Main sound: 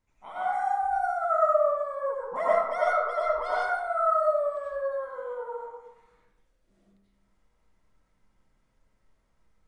dog bark